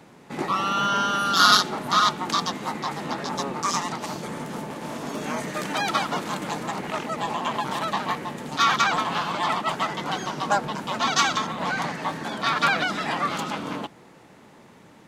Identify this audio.
HYDE PARK SERPENTINE
A field recording of the Serpentine in Hyde Park, London, England. Recorded with a Zoom H6 and cleaning up in post with Izotope RX.